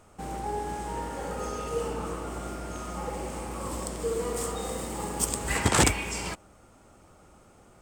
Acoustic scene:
subway station